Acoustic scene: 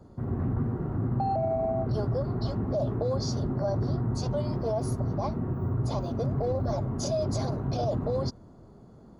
car